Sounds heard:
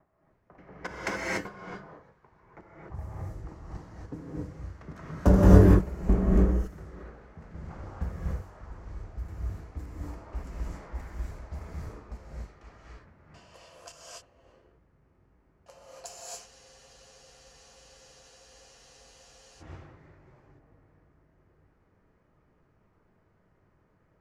door open close, footsteps, light switch